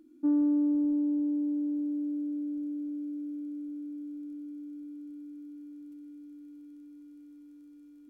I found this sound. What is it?
just the single note. no effect.